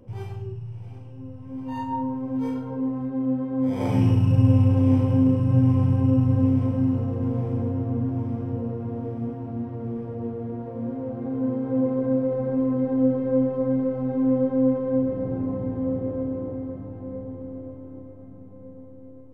G Minor Chrush 3
Smooth, flowing synth pad sound.